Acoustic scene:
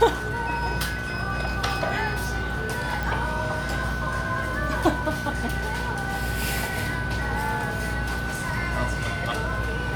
restaurant